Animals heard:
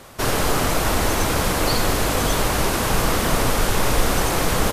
MacGillivray's Warbler